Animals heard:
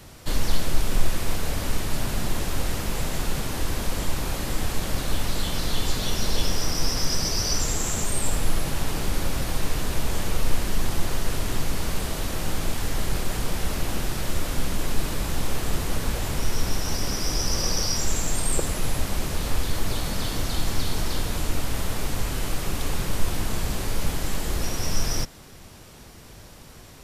Blackburnian Warbler, Ovenbird